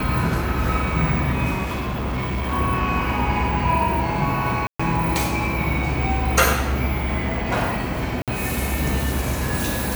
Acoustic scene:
cafe